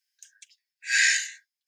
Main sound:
sigh